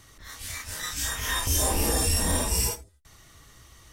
Horror SFX 1
Useful for I think a monster or something like your stamina running out I don't know knock yourself out with it.
Recorded with an INSIGNIA Microphone by putting a dog toys squeaker into the microphone and editing it with Audacity